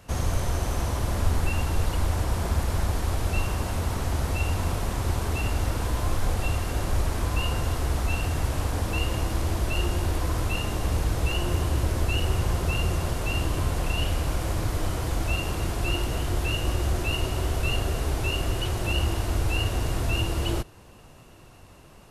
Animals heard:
Downy Woodpecker